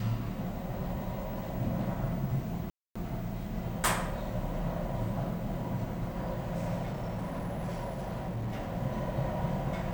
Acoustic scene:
elevator